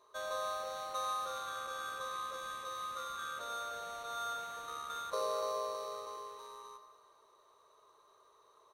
Micron Hi Tone 1
Alesis Micron Stuff, The Hi Tones are Kewl.